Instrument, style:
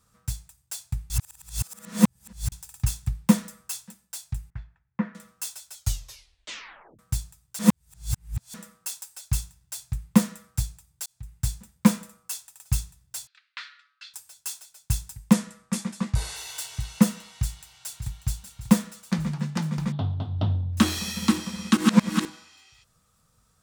drum kit, hiphop